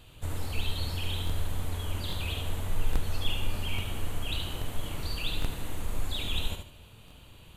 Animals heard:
Black-and-white Warbler, Red-eyed Vireo